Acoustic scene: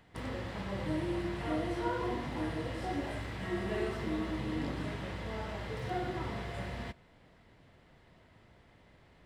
cafe